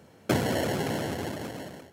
Retro, Explosion 02
Retro, explosion!
This sound can for example be triggered when a target is destroyed - you name it!
If you enjoyed the sound, please STAR, COMMENT, SPREAD THE WORD!🗣 It really helps!
no strings attached, credit is NOT necessary 💙
Blow, Blow-Up, Bomb, Boom, Death, Demolish, Destroy, Destruct, Detonate, Explode, Explosion, Game, Retro, Up